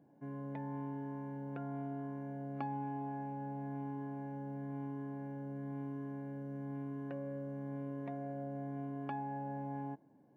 a drone and guitar harmonics on top